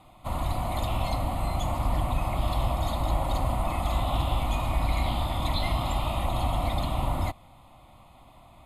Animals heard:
Downy Woodpecker, unidentified bird